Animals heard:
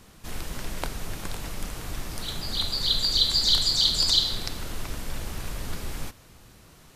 Ovenbird